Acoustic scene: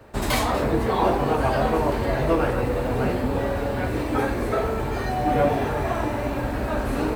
cafe